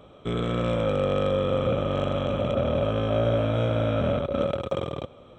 Weird Monster Noise
Monster, Noise, Weird